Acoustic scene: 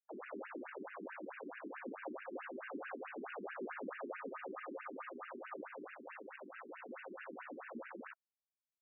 street